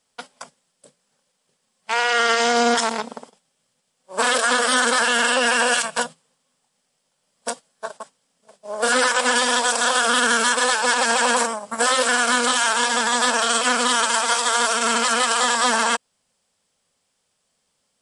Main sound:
insect buzz